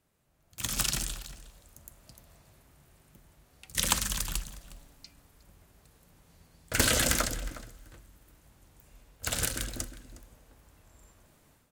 This sound was recorded for use in a video game mod. It was used as part of vomiting sound effect. Pretty gross. I heated up a bunch of vegetable soup to get it nice and slushy, and poured it back and forth between metal pans. This was a fun one to record, though my back porch got pretty messy. I did this with a couple of Kam i2's into a Zoom H4N (though I think it sounds better in with just one side in mono).
Hear the sound in-game here: